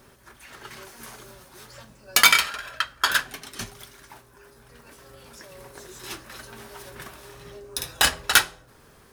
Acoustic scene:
kitchen